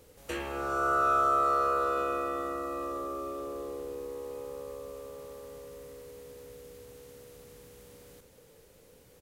Tanpura note Low C sharp
Snippets from recordings of me playing the tanpura.
Tuned to C sharp, the notes from top to bottom are G sharp, A sharp, C sharp, Low C sharp.
In traditional Indian tuning the C sharp is the root note (first note in the scale) and referred to as Sa. The fifth note (G sharp in this scale) is referred to as Pa and the sixth note (A sharp) is Dha
The pack contains recordings of the more traditional Pa-sa-sa-sa type rythmns, as well as some experimenting with short bass lines, riffs and Slap Bass drones!
Before you say "A tanpura should not be played in such a way" please be comforted by the fact that this is not a traditional tanpura (and will never sound or be able to be played exactly like a traditional tanpura) It is part of the Swar Sangam, which combines the four drone strings of the tanpura with 15 harp strings. I am only playing the tanpura part in these recordings.
indian, bass, ethnic, tanbura, tanpura, swar-sangam, tanpuri